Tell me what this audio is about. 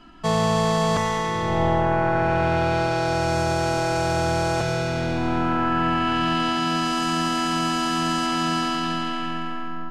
Pad rich
A short rich pad sample made using organic in Linux Multimedia Studio
lmms, linux, pad, multimedia, studio, organic, rich